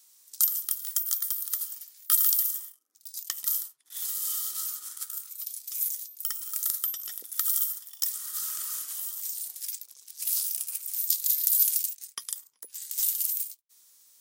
coin drop multiple glass bottle concrete money treasure gold-002
drop, clean, bottle, treasure, gold, money